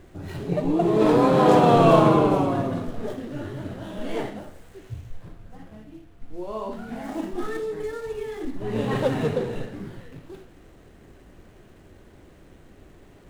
small group laugh 5
A group of about twenty people laughing during a presentation.Recorded from behind the audience using the Zoom H4 on-board microphones.
audience, dry, female, field-recording, funny, group, laugh, male